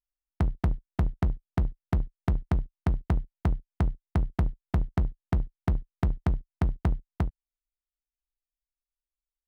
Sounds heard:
bass drum, drum, percussion, musical instrument, music